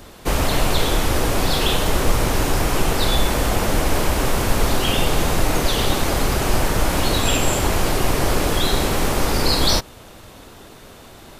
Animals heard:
Brown Creeper, Common Yellowthroat, Red-eyed Vireo